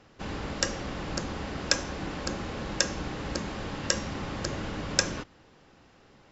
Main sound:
valve